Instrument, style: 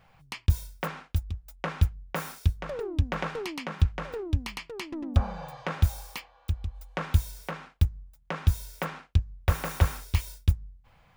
drum kit, afrobeat